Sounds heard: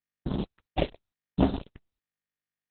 fire